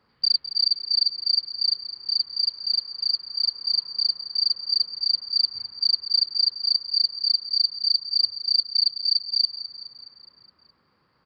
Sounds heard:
cricket, insect, wild animals, animal